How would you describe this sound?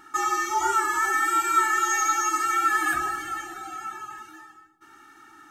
strange sound design, . Second step of processing of the bunker singing sample in Ableton. Added Waves's R360 (binaural reverb, or I think 5.0 reverb ).